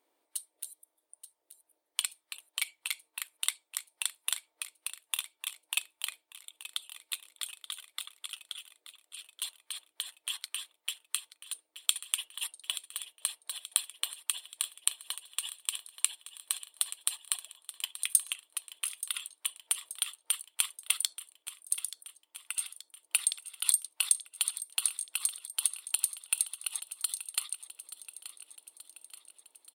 kitchen utensils, hitting measuring spoon ring
Recorded specially for use as Chain Mail movements and other such jingling.
jingling, metallic